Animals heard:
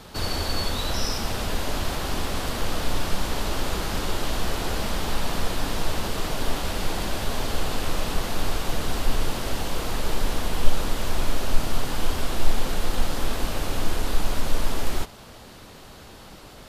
Black-throated Green Warbler